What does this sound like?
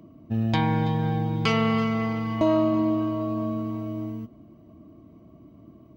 AD#AD#
Ibanez guitar processed with Korg AX30G multieffect ('clean'), fingerpicked
musical-instruments, electric-guitar